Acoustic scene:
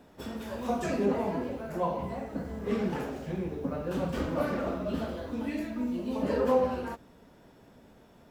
cafe